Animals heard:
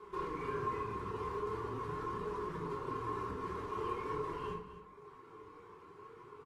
Wood Thrush